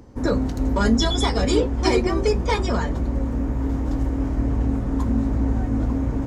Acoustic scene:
bus